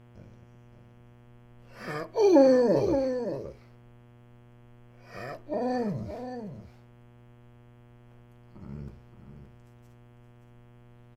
A recording of my Alaskan Malamute, Igor, while he is waiting for his dinner. Malamutes are known for their evocative vocal ability. Recorded with a Zoom H2 in my kitchen.
malamute, growl, husky, howl, bark, sled-dog, wolf, dog, moan